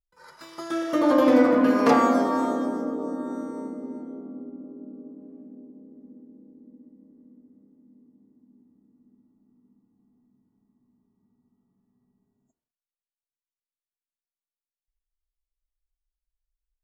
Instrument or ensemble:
dan tranh